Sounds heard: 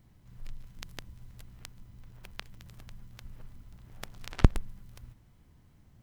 crackle